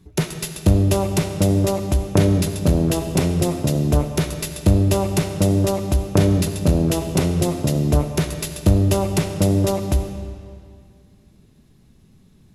Bass loops 085 with drums long loop 120 bpm
beat, bpm, drum-loop, hip, 120, 120bpm, groove, bass, dance, groovy, loop, loops, rhythm, percs, funky, onlybass, drum, drums, hop